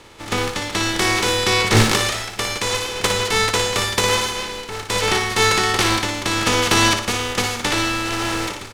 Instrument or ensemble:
acoustic guitar